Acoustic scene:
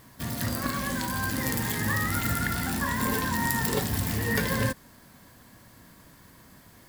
restaurant